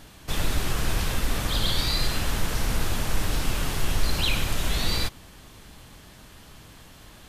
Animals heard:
Hermit Thrush, Red-eyed Vireo